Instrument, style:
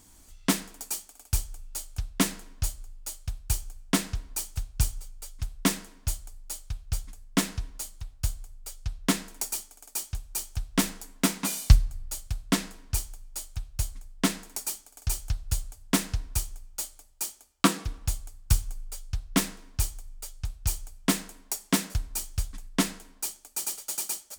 drum kit, hiphop